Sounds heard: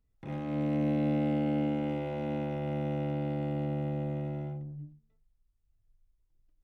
bowed string instrument, musical instrument, music